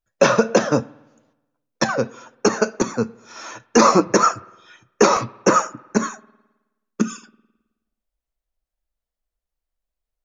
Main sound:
cough